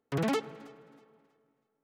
Just an easy synthesized WIN sound in FLS11.1.1.
BTW Harmor is the synth !